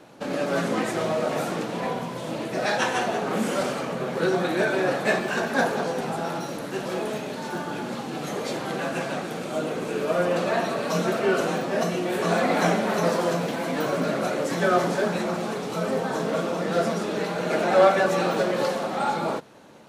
Car Dealership Waiting Room Ambience
Recorded at a Toyota dealership service waiting area on an Iphone 6 (wasn't planning on recording anything). It can be used for a lot of different scenario, two or three phone rings, there's a bunch of people talking (Lots of Spanish but you can barely comprehend what anyone is saying).
Ambience, background, Indoors, spanish, talking